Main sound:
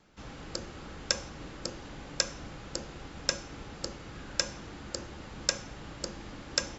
valve